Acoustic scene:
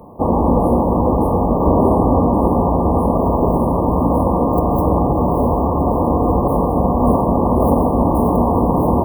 subway station